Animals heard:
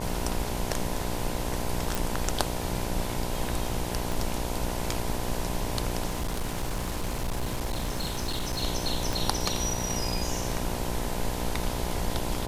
Black-throated Green Warbler, Ovenbird